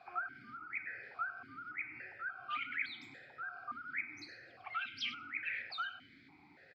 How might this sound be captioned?
Eastern Whip-poor-will Desert Natural Area 28 May 2016
Eastern Whip-poor-will, recorded 28 May 2016 in Desert Natural Area, Marlborough, Middlesex Co, Massachusetts, USA. Also heard: Gray Catbird, Eastern Towhee, American Woodcock, traffic noise, aircraft, etc.
Recorder: Fostex FR-2LE CF
Microphones: AT4022 X2 housed in a Stereo Ambient Sampling System (quasi-binaural recording)
Accessories: DSLR frame, SASS, monitoring headphones
soundscape, Eastern-whip-poor-will, field-recording, natural, bird-song, ambient-sound